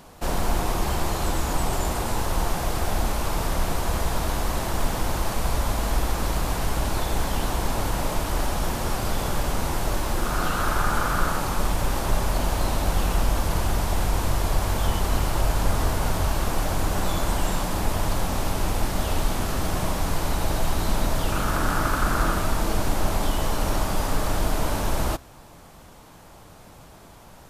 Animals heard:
Blackburnian Warbler, Blue-headed Vireo, Hairy Woodpecker